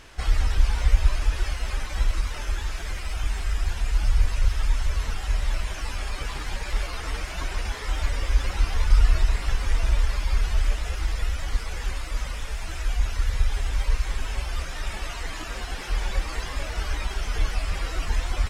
Started out as a sample of an aluminum girder being struck, then the tail of that was granulated.